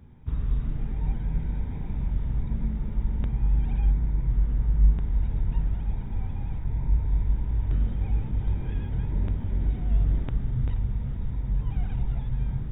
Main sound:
mosquito